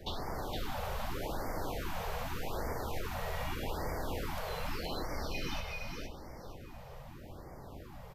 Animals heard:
Black-throated Blue Warbler, Wood Thrush